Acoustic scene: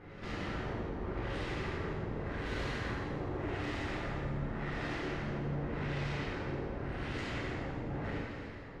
street